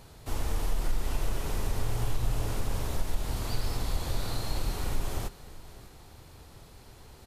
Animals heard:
Eastern Wood pewee, Pine Warbler